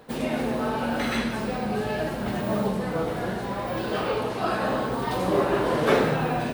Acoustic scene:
crowded indoor